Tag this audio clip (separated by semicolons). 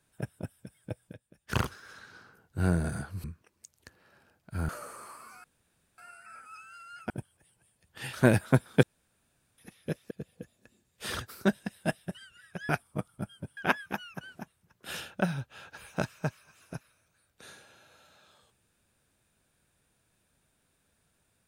Guffaw; Giggle; Laughing; Snicker